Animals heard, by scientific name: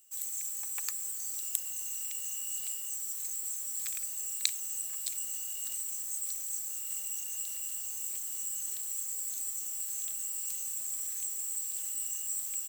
Oecanthus allardi